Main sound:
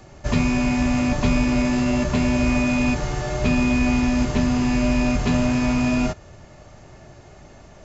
slide rail